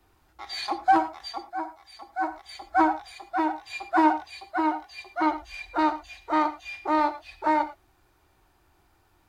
Aasi huutaa / Donkey roaring, yelling
Aasin huutosarja.
Paikka/Place: Egypti / Egypt, Deir Abu Hennis
Aika/Date: 1978
Animals, Domestic-Animals, Field-Recording, Finland, Finnish-Broadcasting-Company, Soundfx, Suomi, Tehosteet, Yle, Yleisradio